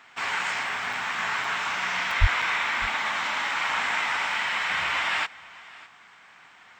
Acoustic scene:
street